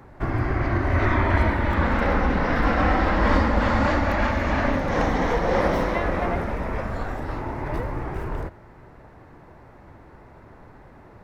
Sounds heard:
fixed-wing aircraft and airplane, aircraft, vehicle